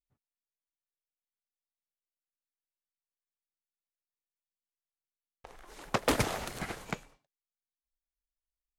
축구 태클하는 소리를 만들어봤습니다.
You can use the sound freely ( I made it )
누구나 쓸수 있는 무료음원입니다.
사운드가 도움이 되셨다면,
저희 유투브 채널 한번 방문 와주시면 감사하겠습니다 ^^
무료효과음, 무료BGM 꾸준히 업로드 하고 있으니 제 채널 한번 보고 가세요!!
감사합니다.
competition, football, game, goal, match, shouting, soccer, tackle, world-cup